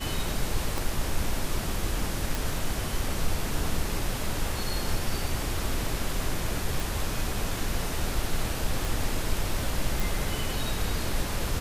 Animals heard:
Hermit Thrush